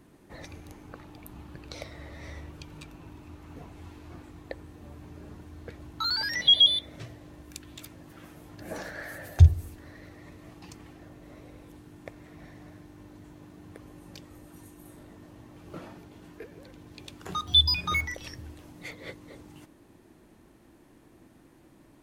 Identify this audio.
08 Radica 20Q Game
This is a recording of a Radica 20Q game. It was recorded at home using a Studio Projects C1.